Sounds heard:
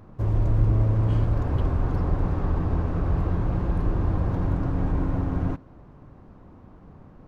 accelerating and revving and vroom, engine